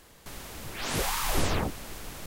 Chrome Logo on spectrogram
I took Google Chrome new logo and put into Audiopaint
Image, Picture, Chrome